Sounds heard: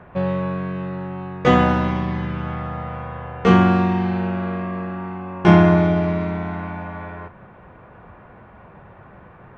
piano, keyboard (musical), musical instrument, music